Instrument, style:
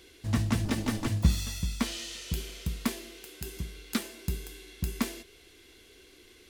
drum kit, blues